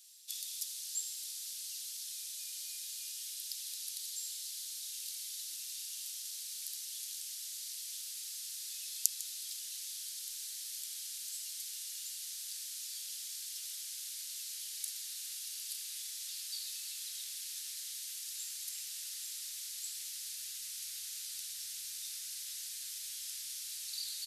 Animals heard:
Black-capped Chickadee, Red-winged Blackbird, Tufted Titmouse